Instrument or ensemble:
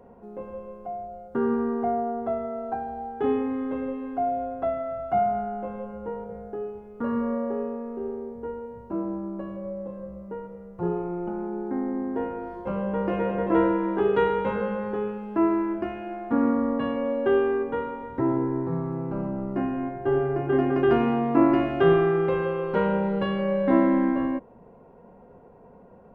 solo piano